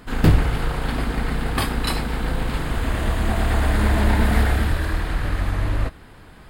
Cafeteria exterior (next to road and supermarket)
Calm cafetria placed in the exterior of the university. Tipical sounds of a caferteria like cups, tables or chairs can be apreciated, also some dialogs in Castillian.
Next to road and supermarket.
Recorded with headword binaural microphones Soundman OKM